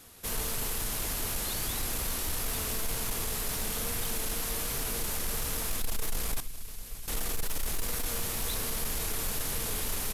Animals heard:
Hawaii Amakihi, House Finch